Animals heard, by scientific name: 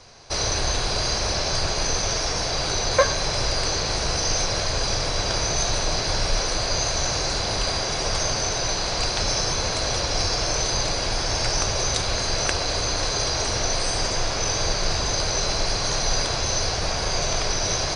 Boana faber